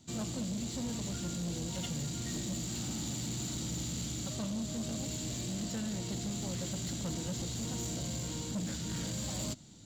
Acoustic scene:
cafe